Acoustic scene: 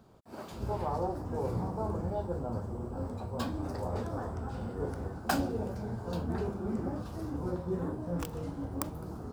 crowded indoor